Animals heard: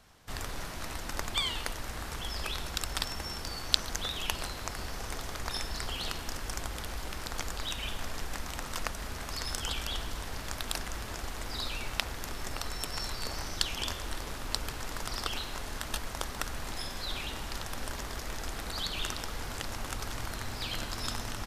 Black-throated Blue Warbler, Black-throated Green Warbler, Red-eyed Vireo, Yellow-bellied Sapsucker